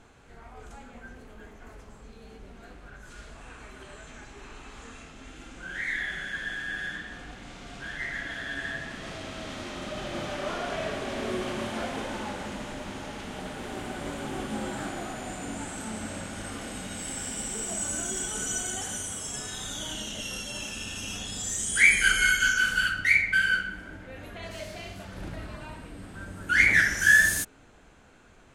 Un recorrido en la linea 9 del metro de CDMX, Mexico.
Abril 2022.
Grabado con FEL's 2x EM272 omni mics.
cdmx, field-recording, mexico